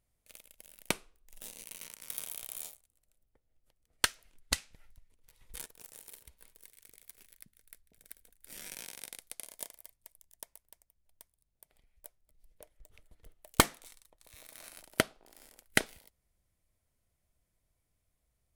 Soda bottle sticker
Miked at 2-4" distance.
Plastic pop bottle squeezed, causing label to peel off bottle, and creating popping kinks in bottle.
plastic, bottle, resonant, pop, sticker, peel